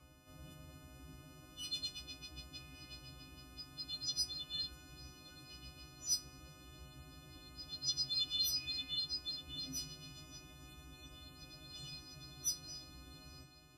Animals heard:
Red-faced Crombec, Red-headed Weaver, Speckled Mousebird